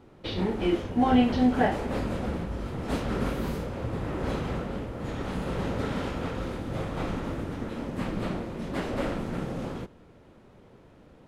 tube to Mornington 2
Using my Zoom H4n I recorded a tube (London Underground) journey from Camden to Mornington Crescent.
camden, field, london, metro, recording, tube, underground